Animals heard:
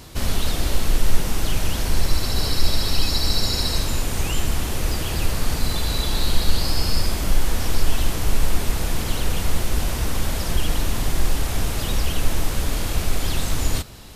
Black-throated Blue Warbler, Blackburnian Warbler, Great Crested Flycatcher, Ovenbird, Pine Warbler, Red-eyed Vireo